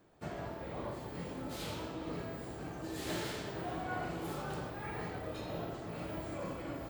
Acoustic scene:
cafe